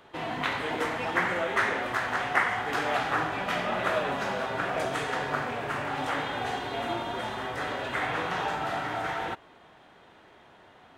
20100711.worldcup.14.celebration
people celebrating the victory of Spain in the 2010 FIFA World Cup final (Spain-Netherlands). Sennheiser MKH60 + MKH30 into Shure FP24 preamp, Olympus LS10 recorder